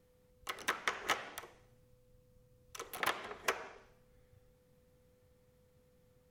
Oldfashioned doorlock locked, unlocked. H4n with Rode mic.
click, household